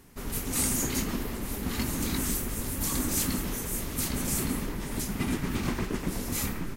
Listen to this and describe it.
Train LeftToRight Shoreline
A passenger train passes from left to right at a high speed. The sound of water lapping against a nearby river shore can be heard slightly.